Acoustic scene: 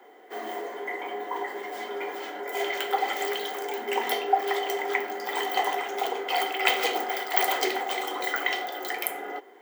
restroom